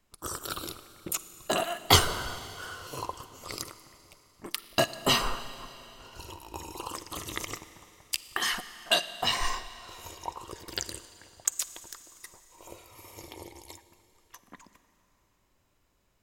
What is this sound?
weird blood drinking
A strange combination of slurps, sips, loud drinking, and burping that I used in an episode of a comedy podcast where a vampire drank a bunch of blood.
burp, burping, drink, drinking, sip, sipping, slurping, straw, vampire